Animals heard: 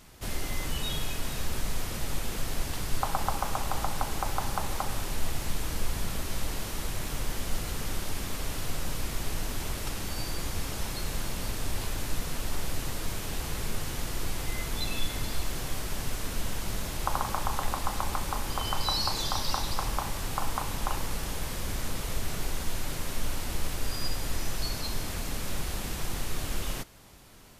Chestnut-sided Warbler, Hermit Thrush, Yellow-bellied Sapsucker